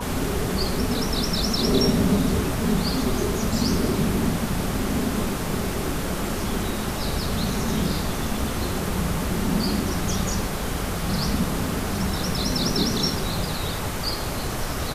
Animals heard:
Dusky Flycatcher, Fox Sparrow, MacGillivray's Warbler, Yellow-rumped Warbler